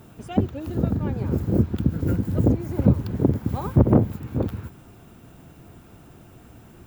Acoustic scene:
residential area